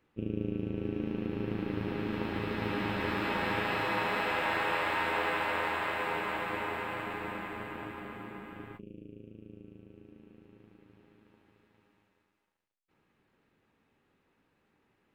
Low Dive Bomb Drones
I Created this sound using the ipod app droneo(i do all my recordings with an ipod touch $th generation).it was then processed using the ipod app sample wiz and recorded using the ipod app twisted wave,linked up using the ipod app audiobus.I hope you all enjoy and/or are able to use this